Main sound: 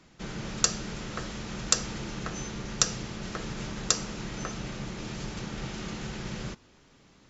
valve